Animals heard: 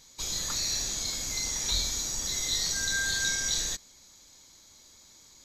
Black-billed Thrush, Little Tinamou, Long-billed Woodcreeper